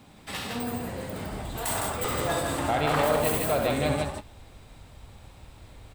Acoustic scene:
restaurant